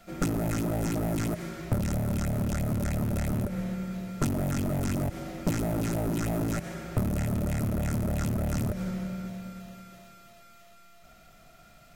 Dark step synth 01
Synth made in caustic 3 on android.